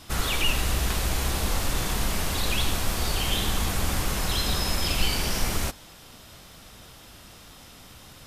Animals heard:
Black-throated Green Warbler, Red-eyed Vireo